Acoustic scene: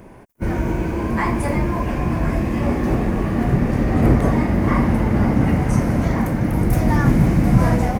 subway